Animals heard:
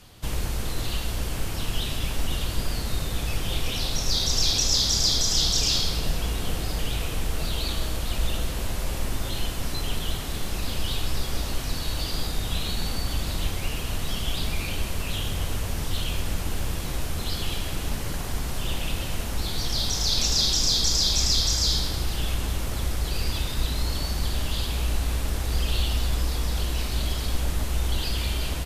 Eastern Wood pewee, Ovenbird, Red-eyed Vireo, Scarlet Tanager